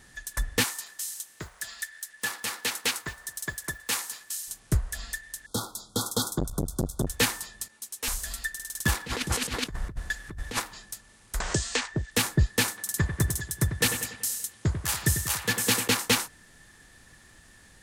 10 bars at 145 BPM. Dirty trap beat. Every bar is different...I found an old demo with tons of air and dirt and put some new clean drums over it and a bell-like sound on top. No compression.